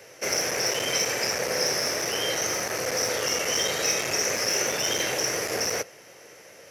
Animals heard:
Black-billed Thrush, Bluish-fronted Jacamar, Piratic Flycatcher